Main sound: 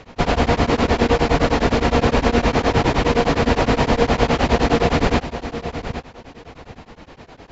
fan